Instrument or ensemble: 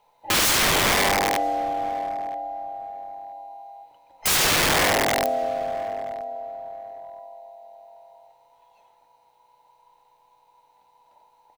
electric guitar